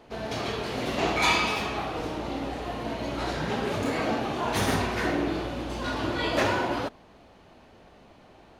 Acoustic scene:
restaurant